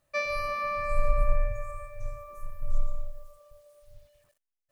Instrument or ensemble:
harpsichord